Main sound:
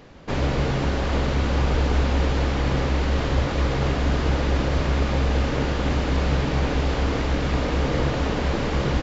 fan